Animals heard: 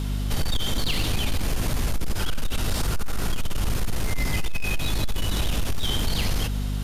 Hermit Thrush, Red-eyed Vireo